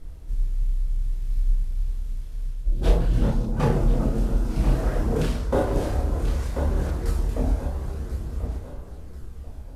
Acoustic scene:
elevator